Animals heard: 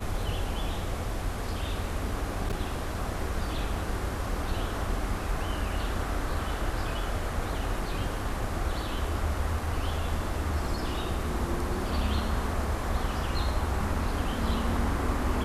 Red-eyed Vireo